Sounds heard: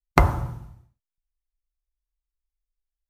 thump and thud